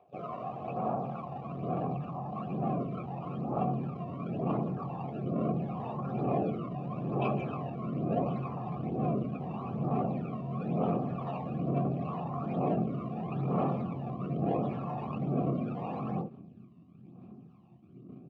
Jun Kaneko Dango 02 Android
Urban ambient captured as an attempted contact recording of one of Jun Kaneko’s ceramic Dango sculptures (2 of 4) in San Jose, CA, USA . Sampled on February 12, 2011 using a Sony Ericsson Xperia X10 wired piezo microphone, adhered with putty.
ceramic, contact, contact-mic, contact-microphone, field-recording, improvised-mic, urban, wikiGong